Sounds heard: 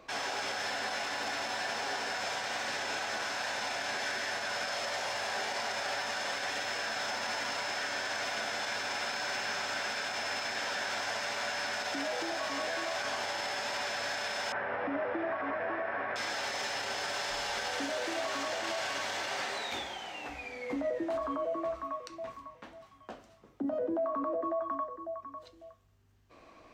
footsteps, phone ringing, vacuum cleaner